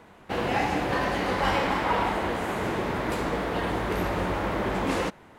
130215- AMB EXT - terminal SCQ
Recording made on 15th feb 2013, with Zoom H4n X/y 120º integrated mics.
Hi-pass filtered @ 80Hz. No more processing
Exterior ambience from Santiago de Compostela's new airport terminal
people, compostela, car, bus, traffic, doppler